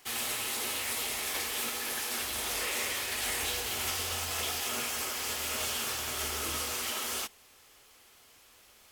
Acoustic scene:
restroom